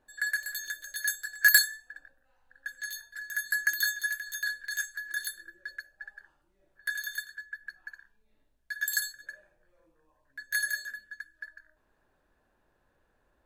Cow Goat Bell Vaca Carneiro Sino Polaco Bells